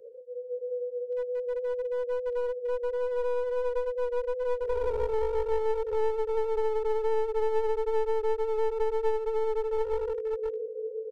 RAMASSAMY ASHOK alarmingly atmosphere
It's a alarmingly atmosphere. It's Normalized, with fade in, fade out, paulStretch effect.
sci-fi, ambience, alarmingly